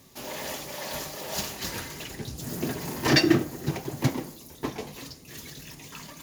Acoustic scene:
kitchen